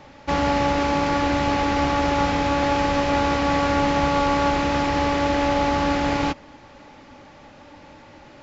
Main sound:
fan